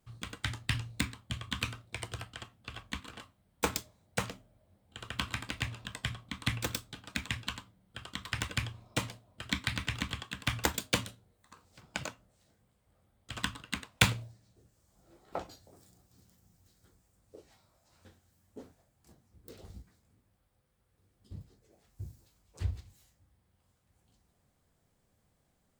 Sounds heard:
footsteps, keyboard typing, wardrobe drawer open close